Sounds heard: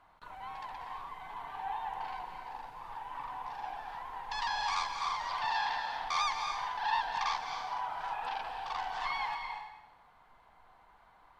bird, wild animals, animal